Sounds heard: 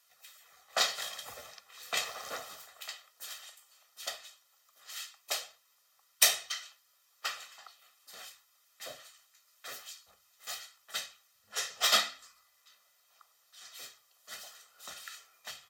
footsteps, light switch, window open close